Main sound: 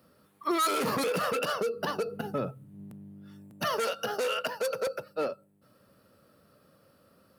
cough